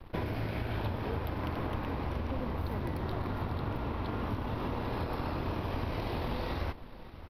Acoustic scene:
street